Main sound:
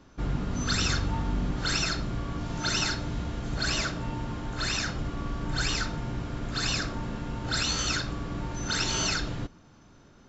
slide rail